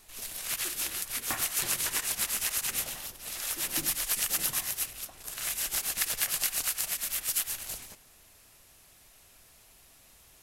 rubbing paper together with hands.